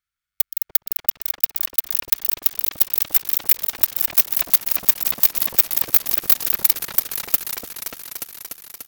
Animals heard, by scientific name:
Barbitistes kaltenbachi